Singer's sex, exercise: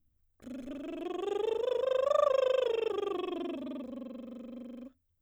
female, scales